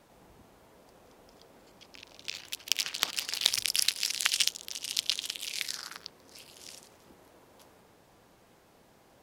Short clip of crushing of a dead leaf.
[Zoom H1n]